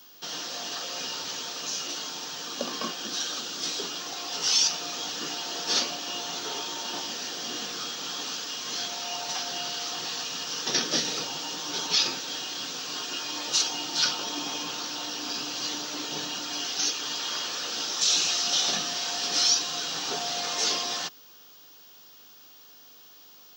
Liquid chlorine packaging plant - 2
Walking into a liquid chlorine packaging plant... not recorded with an optimum device
chlorine, packaging, factory, noise